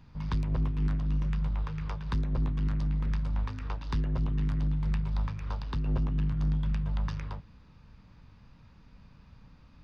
Drum kit in ableton with corpus effect. Bass heavy tom sounds great for techno track.
130-bpm, beat, drum, heavy, pipe